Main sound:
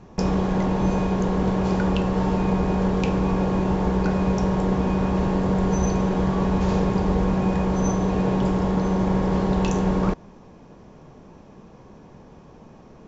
pump